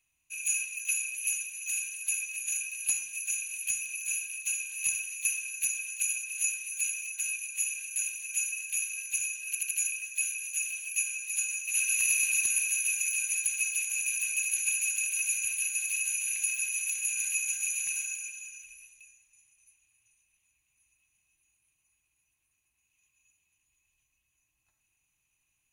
Sleigh Bells 154BPM
Sleigh Bells recorded at "Sleigh Ride" tempo.
Mono
Six 4/4 bars of downbeats. Then Sixteen 4/4 bars of quarter notes. Finally Four 4/4 bars of shake and decay.